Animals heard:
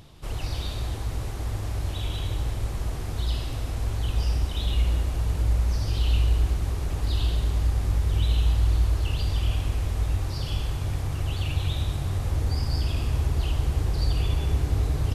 Red-eyed Vireo